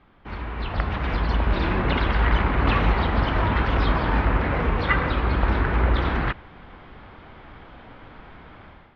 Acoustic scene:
park